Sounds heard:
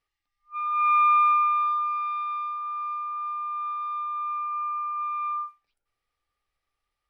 wind instrument and woodwind instrument, musical instrument, music